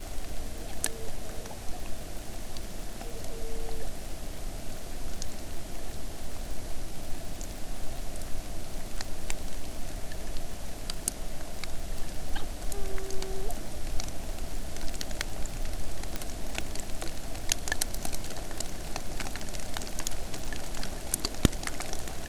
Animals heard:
Hawaiian Petrel